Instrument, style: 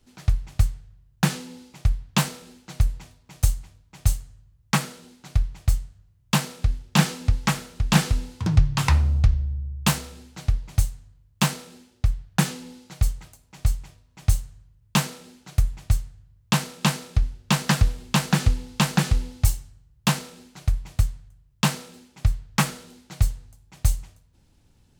drum kit, hiphop